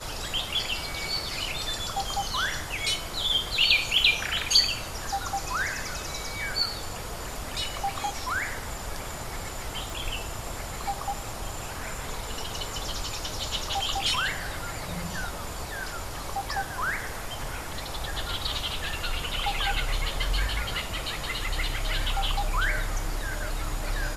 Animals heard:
Northern Brownbul, Slate-colored Boubou, Spectacled Weaver